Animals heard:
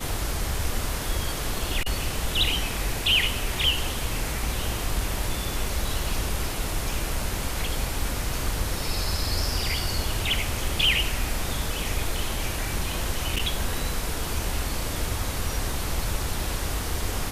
Orange-crowned Warbler, Western Tanager